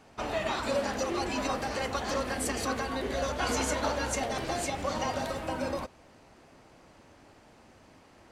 marcha de las putas y maracas 06 - ambiente general
Conversaciones de la gente se adornan con un rap subversivo.
marcha, silvestri, leonor, protest, street, gritos, protesta, crowd, rap, calle, santiago, chile, maracas, putas